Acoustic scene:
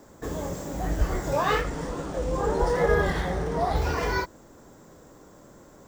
residential area